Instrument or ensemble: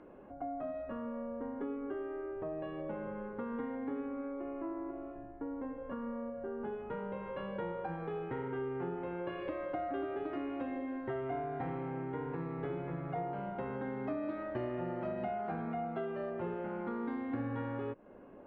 solo piano